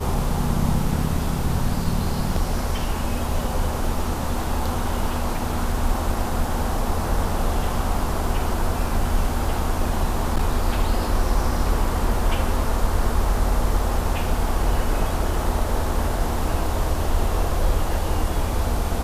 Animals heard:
Common Grackle, Hermit Thrush, Northern Parula